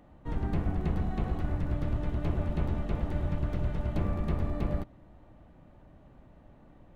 Countdown (Cinematic Music)
Made 100% on LMMS Studio.
Instruments:
Strings
Drums
Bass
Choir
Flute
Pad